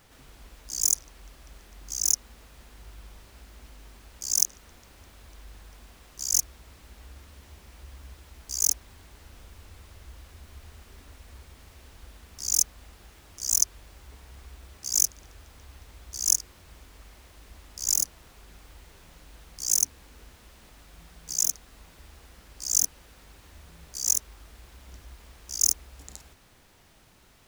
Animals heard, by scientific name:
Melanogryllus desertus